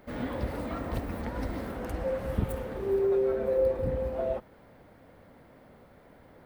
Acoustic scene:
crowded indoor